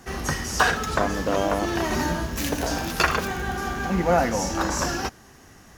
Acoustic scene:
restaurant